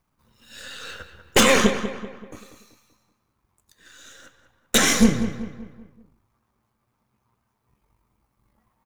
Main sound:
sneeze